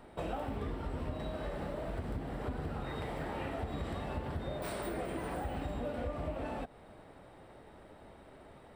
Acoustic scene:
subway station